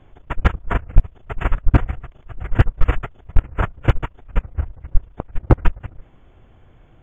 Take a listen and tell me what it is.
texture minimal pattern 001
Processed texture. Feels more like a pattern.